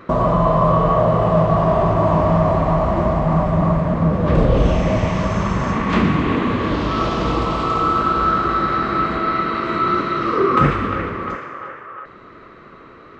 Mechanical Shutdown
A machine door shutting down